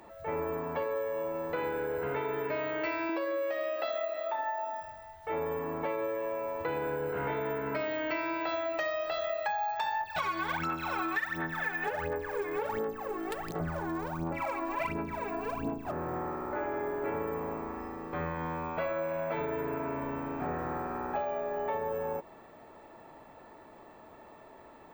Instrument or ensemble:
solo piano